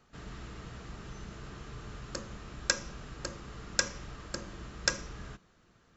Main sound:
valve